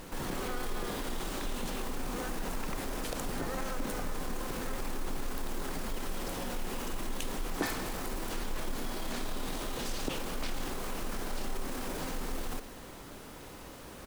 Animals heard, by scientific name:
Chorthippus vagans